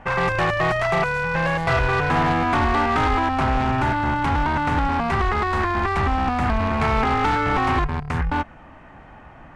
Tiny Chiptune
A short tune i made in LMMS using FreeBoy, Nescaline and some of the preset drumsamples. Almost Loopable.
Music, LMMS, Gaming, Melody, Tune, Sample, Games, Chiptune, Retro